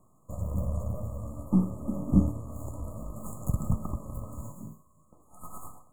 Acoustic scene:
restroom